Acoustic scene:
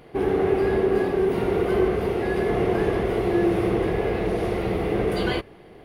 subway